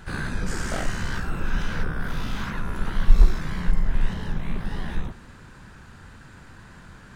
city river
city, river, water